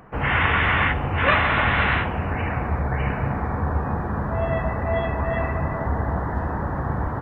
45 seconds near railway station
45 seconds of sound, recorded near the Vladimir central station (Russia).
central, rail, station, railway, railway-station, city, trains